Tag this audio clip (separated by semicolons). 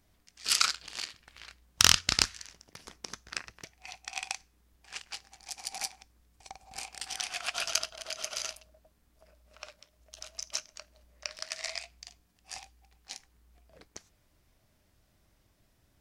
bottle; noises; pill